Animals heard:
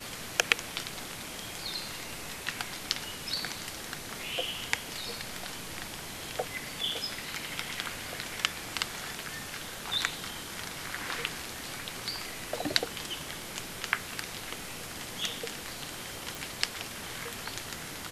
Apapane, Omao